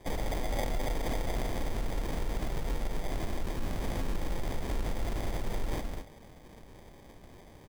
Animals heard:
Ovenbird